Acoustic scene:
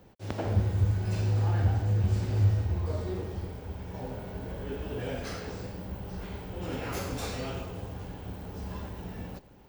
cafe